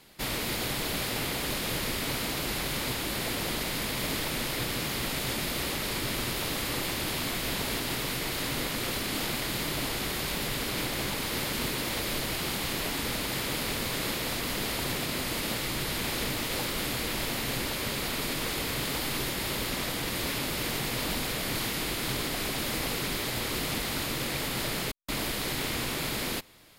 Waterfall in the Harzmountains
The Harzmountains
are some hills in the north of Germany, covered mostly with pinetrees.
Some of these streams are manmade, to drive the mining machinery s.th.
like 400 years ago. This waterfall is part of that network.This
waterfall was recorded on the 1st of September 2007 with a Sharp MD-DR
470H minidisk player and the Soundman OKM II binaural microphones.